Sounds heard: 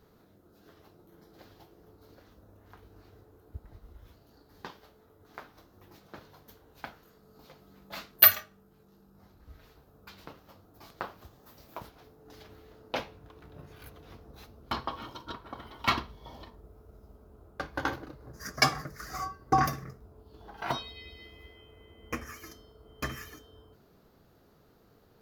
cutlery dishes, footsteps, keychain